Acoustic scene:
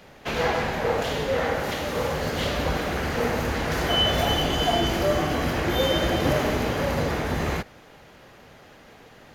subway station